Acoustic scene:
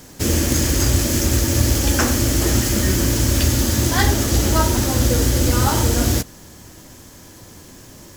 restaurant